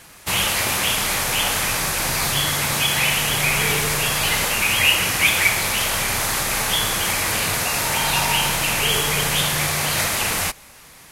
Recorded inside of the Jungle building at the Sedgwick County Zoo. Known birds include: Common Bulbul, Violet Turaco, Beautiful Fruit-dove, Victoria Crowned Pigeon, Golden-breasted Starling, White-bellied Go-away-bird, Pheasant Pigeon, Bridled White-eye, Blue-gray Tanager and Oriole Warbler. There is a waterfall as well. Recorded with an Edirol R-09HR.